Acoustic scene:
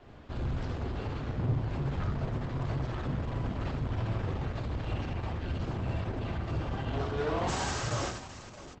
bus